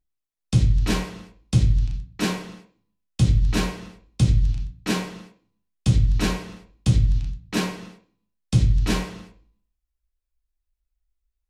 Fat Drum beat
drum, hip, big, Drumloop, beat, hop